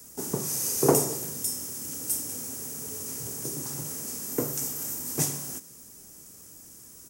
Soft Step in Wood
Suspense, Orchestral, Thriller